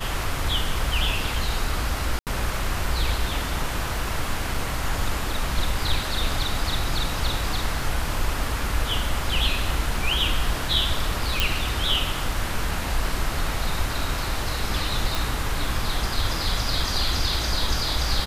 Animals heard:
Blue-headed Vireo, Ovenbird, Scarlet Tanager